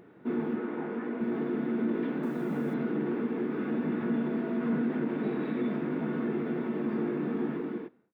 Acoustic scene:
subway